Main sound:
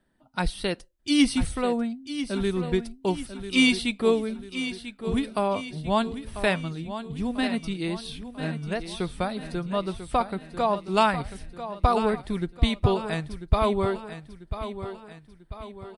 speech